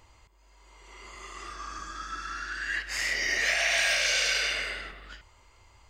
Recording of me "growling" that has been highly altered to sound like a demon snarling.